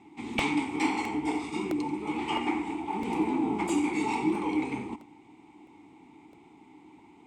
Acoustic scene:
restaurant